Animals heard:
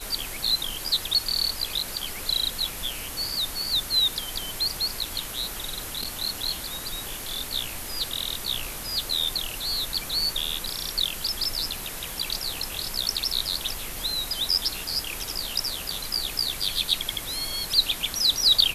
Eurasian Skylark, Hawaiian Hawk